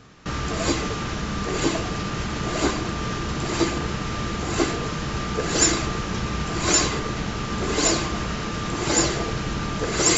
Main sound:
slide rail